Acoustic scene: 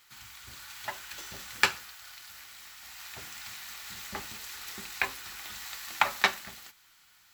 kitchen